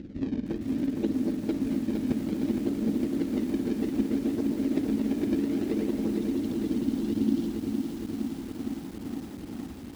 puodel letai 2
tea mug spinning
mug, spinning, tea